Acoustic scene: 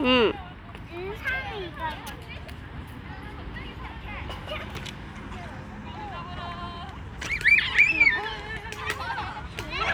park